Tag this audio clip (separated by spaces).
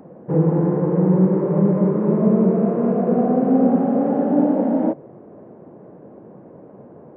alarm ambulance apocalypse creepy distance haunting scary siren sound spooky unsettling